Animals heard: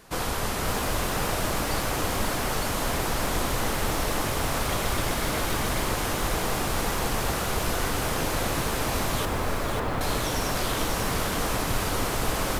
Fox Sparrow, MacGillivray's Warbler, Steller's Jay